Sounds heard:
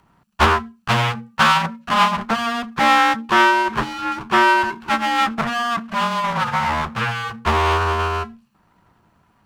trumpet, brass instrument, musical instrument, music